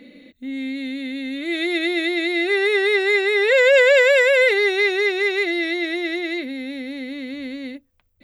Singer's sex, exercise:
female, arpeggios